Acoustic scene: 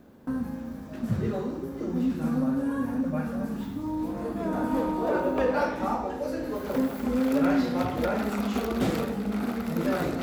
cafe